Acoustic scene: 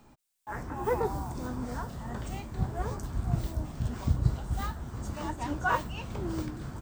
park